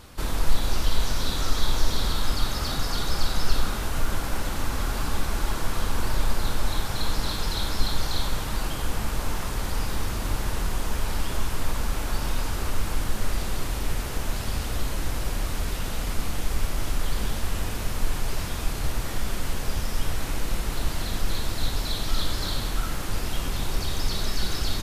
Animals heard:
Ovenbird, Red-eyed Vireo